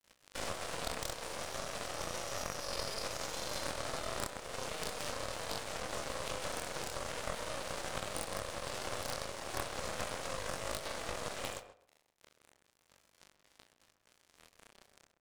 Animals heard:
Black-throated Green Warbler